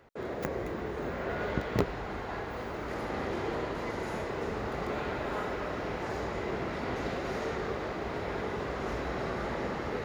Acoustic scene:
crowded indoor